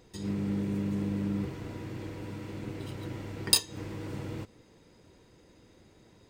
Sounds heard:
cutlery dishes, microwave